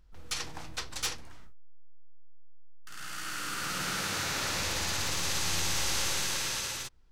Click Clack and Delay
Click clack of a broken plastic Nerf Gun. But then... an experiment, multiple delay effects, making it sound like some mechanical-magical cloud.
Recorded with Zoom H2. Edited with Audacity.
clack, click, delay, effect, epic, plastic, sound